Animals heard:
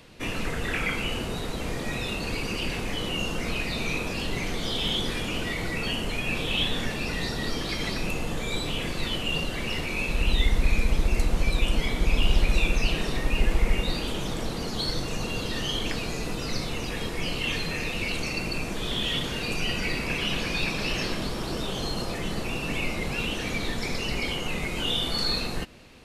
Apapane, Hawaii Amakihi, Omao, Red-billed Leiothrix